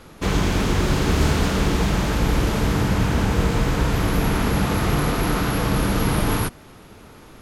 Thailand Bangkok traffic light morning motorcycles from 2nd floor window heavy echo tight street1
Thailand Bangkok traffic light morning motorcycles from 2nd floor window heavy echo tight street
field-recording, Bangkok, morning, motorcycles, traffic, Thailand